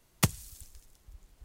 rcok falls 01
falling rock hits the ground
hit, rock